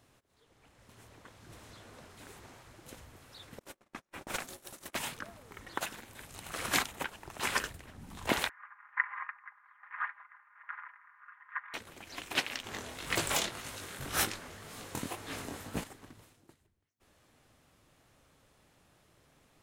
Pebbles On Flat Beach
Walking over some pebbles laid down to stop erosion as I was leaving a beach. This recording is from the sand, over the pebbles and up some concrete steps. In the distance a small boat is motoring.
crunch, foot-steps, clink, walking, rocks, clunky, pebbles, clunk, gravel